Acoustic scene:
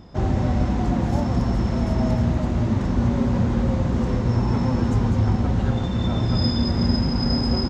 subway